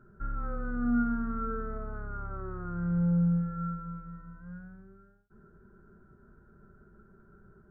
THE DARK FUTURE
Psycho confusion state is a disturbing eerie sample that can be used to accentuate scenes of intense psychological distress.